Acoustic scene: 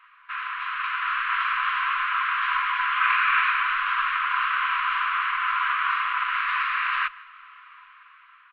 subway station